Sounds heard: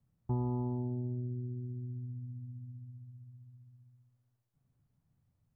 bowed string instrument, musical instrument, music